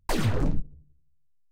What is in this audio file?
Heavy Anti Air Blaster
Gun, videgame, Pulse, Rifle, Heavy, Fire, Pew, Machine, Loud, Laser, Shot, Gunshot, Shoot, Rikochet, SciFi, Blaster, Light, Bang